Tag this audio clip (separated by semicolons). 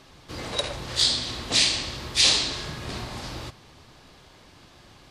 ambient; field-recording; library; stereo